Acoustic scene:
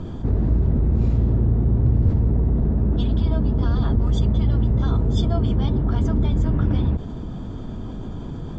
car